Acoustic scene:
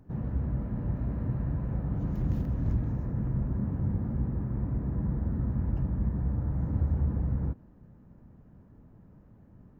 car